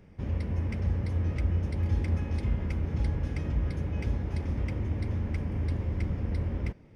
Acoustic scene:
car